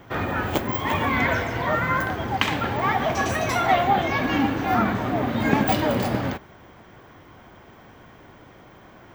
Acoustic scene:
residential area